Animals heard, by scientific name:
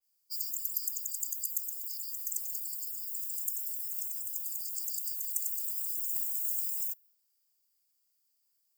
Decticus albifrons